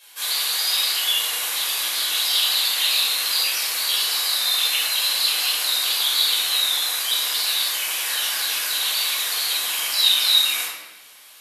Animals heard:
Eurasian Skylark